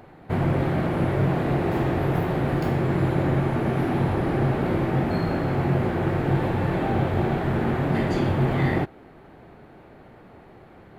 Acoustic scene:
elevator